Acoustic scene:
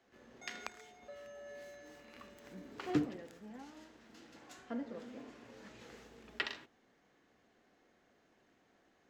crowded indoor